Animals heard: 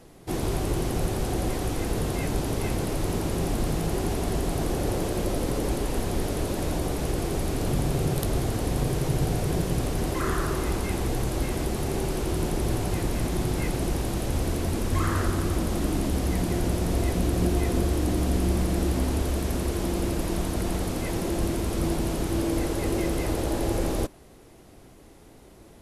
Red-bellied Woodpecker, White-breasted Nuthatch